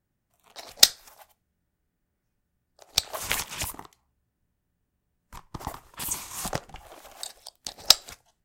Taurus G2c Fabric Holster
Holstering my 9mm Taurus G2c in a Crosman fabric holster fastened with plastic buckle. Varied speeds. With and without unbuckle clicks. Multi-Purpose. Recorded indoors using a Blue-Yeti microphone. Cleaned in Audacity.
G2C, backpack, pistol, velcro, fabric, glock, drop, holster, belt, slide, equipment, zip, click, firearm, Taurus, gun, inventory, weapon, pick-up, bag, unzip, buckle, inspect